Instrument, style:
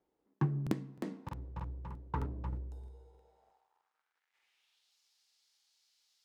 drum kit, soul